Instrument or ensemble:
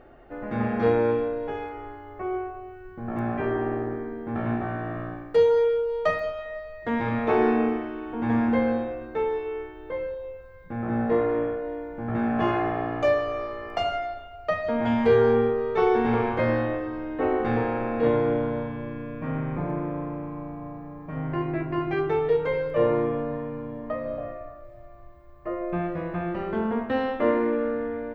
solo piano